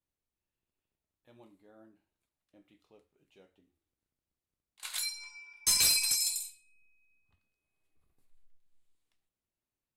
Emptying empty clip from an M1 Garand
British, clip, ejecting, Emtpy, Garand, gun, M1, M1-Garand, rifle, weapon, WWII